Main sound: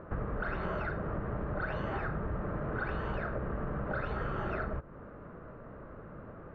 slide rail